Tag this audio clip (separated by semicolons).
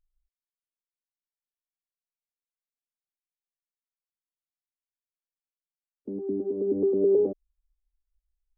Acidline; Arp; Spire; Stem